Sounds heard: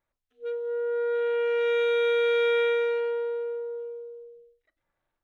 wind instrument and woodwind instrument, musical instrument, music